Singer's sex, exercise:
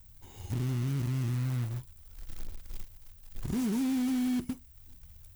male, long tones